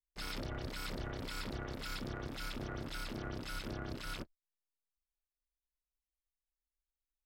110 BPM, C Notes, Middle C, with a 1/4 wobble, half as Sine, half as Sawtooth descending, with random sounds and filters. Compressed a bit to give ti the full sound. Useful for games or music.
notes, dubstep, bass, wobble, techno, synth, digital, Industrial, LFO, synthetic, 1-shot, synthesizer, electronic, wah, porn-core, processed